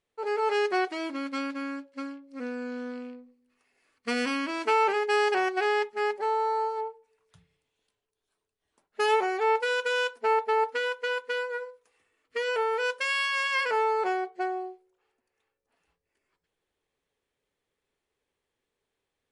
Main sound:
saxophone